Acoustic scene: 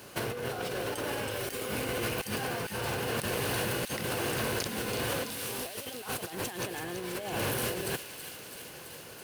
restaurant